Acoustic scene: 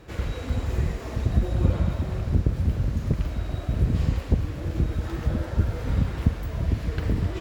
subway station